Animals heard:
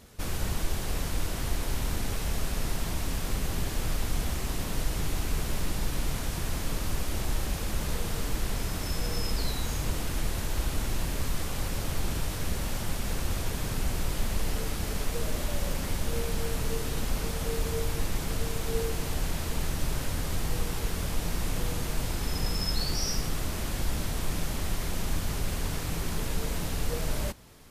Black-throated Green Warbler, Mourning Dove